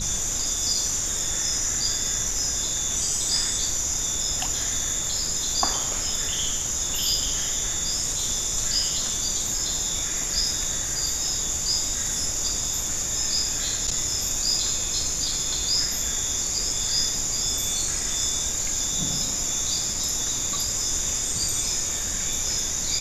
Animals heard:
Solitary Black Cacique